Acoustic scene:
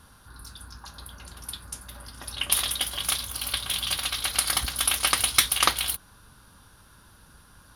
kitchen